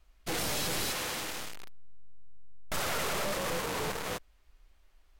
Nic Stage Re 3
This is a remix of Nic Stage's Spaz Loops, Just added a touch of insanity a little bit of 600 BPM
nicstage, remix